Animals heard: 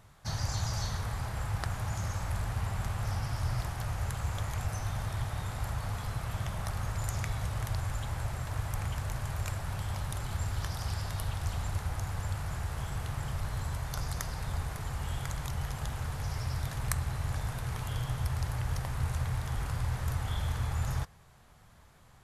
Black-capped Chickadee, Ovenbird, Veery